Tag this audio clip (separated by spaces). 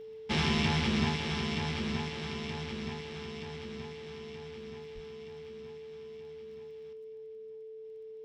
Snare Hi Beat Music Hat Hip Faux Propellerheads Live Loop Snickerdoodle Guitar Funk Drum Drums Hop Electronic Reason Groove Acoustic Bass BPM String Nylon Kick